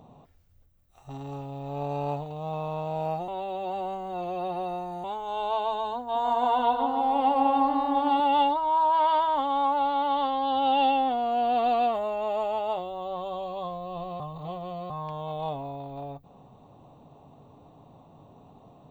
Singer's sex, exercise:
male, scales